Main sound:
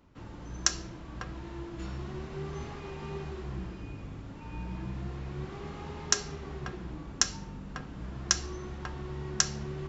valve